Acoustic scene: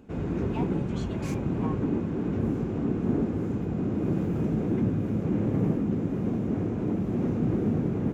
subway